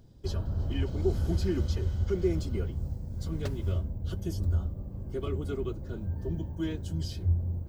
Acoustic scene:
car